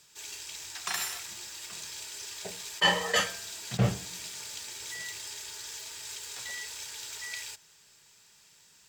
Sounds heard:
cutlery dishes, microwave, running water